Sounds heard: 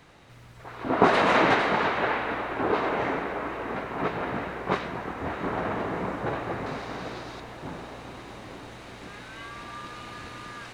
thunder, rain, thunderstorm, water